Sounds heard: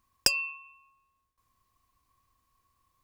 glass